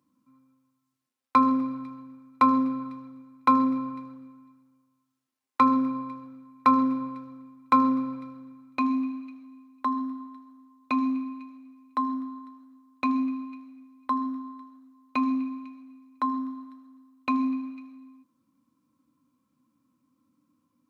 A short marimba loop i created a while ago!
It was part of my intern but this sample didnt make it through the final!
But i think it still can be use full in many ways!
Its the logic in stock Marimba of the EXS24 wich i really love